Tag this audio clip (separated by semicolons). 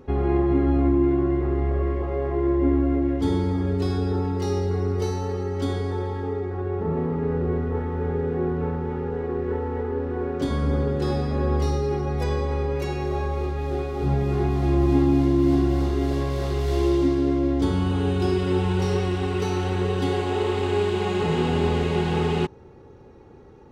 cinematic; Classic; Classical; dark; Piano